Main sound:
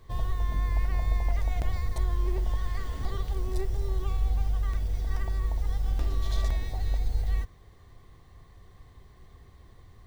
mosquito